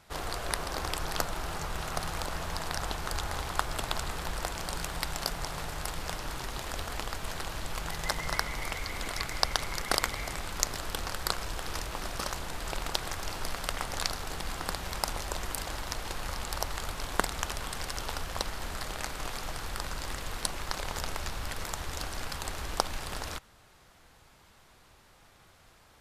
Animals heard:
Pileated Woodpecker